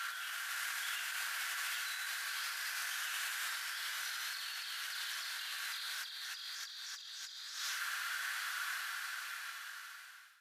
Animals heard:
American Crow, Black-throated Blue Warbler, Black-throated Green Warbler, Ovenbird, Red-eyed Vireo